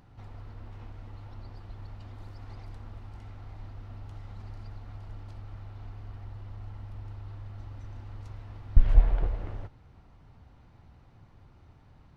These are several cannon shots as recorded outside my window from an airshow at a nearby airport. The mic was a large diaphragm condenser modded by Michael Joly Eng. Format is mono, 44.1/24
army, gun, shots, cannon